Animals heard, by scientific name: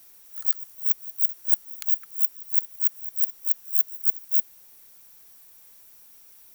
Metrioptera saussuriana